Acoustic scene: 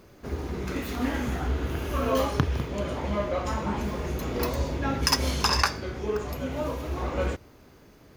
restaurant